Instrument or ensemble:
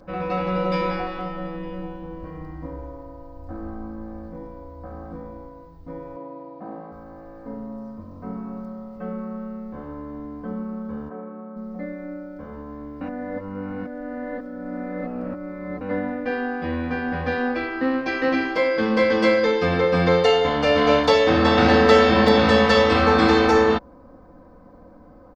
solo piano